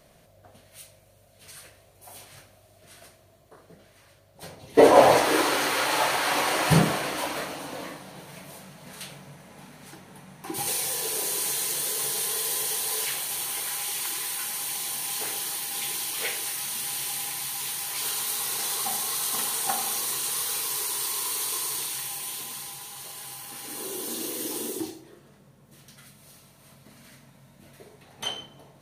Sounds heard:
footsteps, running water, toilet flushing